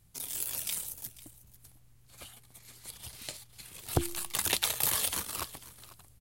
Ripping Thick Sheet 01
Someone ripping thick paper.